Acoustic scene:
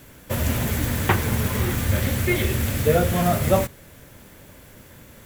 restaurant